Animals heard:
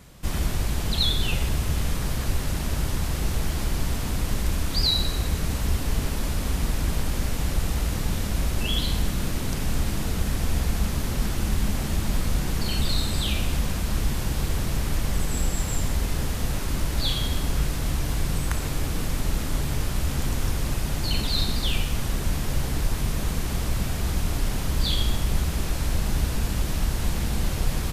Blue-headed Vireo, Golden-crowned Kinglet